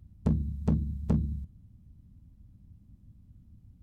short rhytm and drum bits. Good to have in your toolbox.
lumps, toolbox, fragments, bits, music